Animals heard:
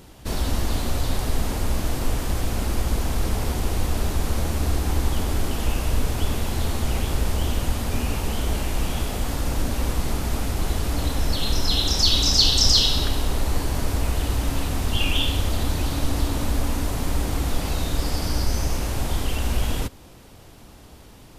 Black-throated Blue Warbler, Eastern Wood pewee, Ovenbird, Red-eyed Vireo, Scarlet Tanager